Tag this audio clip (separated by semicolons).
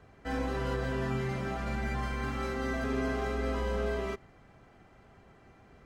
The; Space; Flower